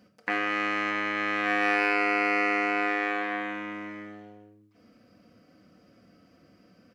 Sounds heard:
wind instrument and woodwind instrument, musical instrument, music